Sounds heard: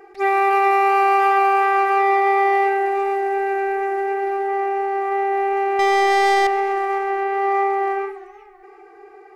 wind instrument and woodwind instrument, musical instrument, music